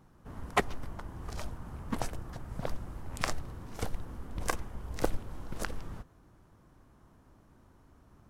Walking on pavement with sport shoes